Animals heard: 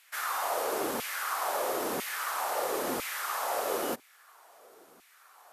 Hermit Thrush